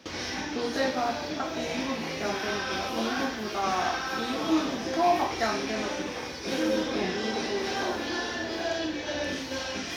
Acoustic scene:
restaurant